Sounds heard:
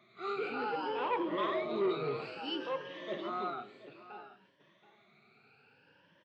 crowd, gasp, human group actions, breathing, respiratory sounds